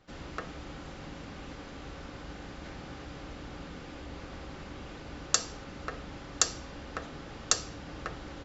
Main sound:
valve